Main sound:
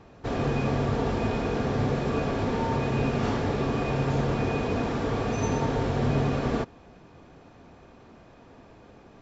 fan